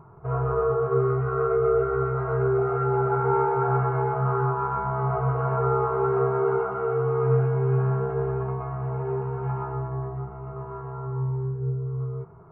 kaivo texabstrdrone
like a metallic cello or detuned guitar played with a slider
ambient, artificial, drone, space